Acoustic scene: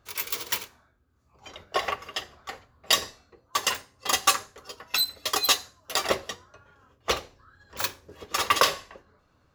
kitchen